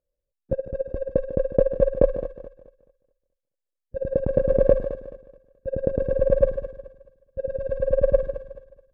140 bpm ATTACK LOOP 1 ELEMENT 4 mastererd 16 bit
One of the elements of the complete loop. A very specific sound played
six consecutive times in a crescendo: the first time in half the tempo
as the following. The sound reminds me of a sonar sound with a lowpass
filter on it. Mastered down to 16 bits using mastering effects from
Elemental Audio and TC.
beat, drumloop, techno